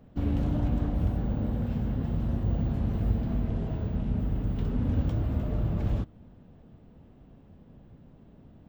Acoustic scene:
bus